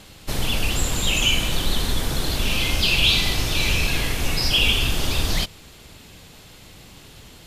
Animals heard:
Black-capped Chickadee, Ovenbird, Red-eyed Vireo, Rose-breasted Grosbeak, Wood Thrush